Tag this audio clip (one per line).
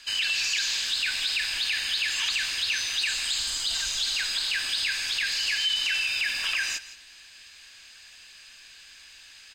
crickets
morning
water